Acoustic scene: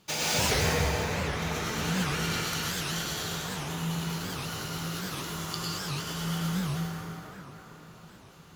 restroom